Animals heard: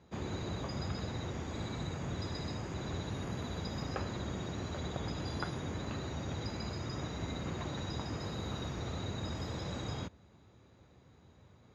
Hauxwell's Thrush